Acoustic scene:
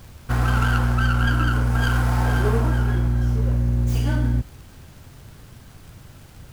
subway station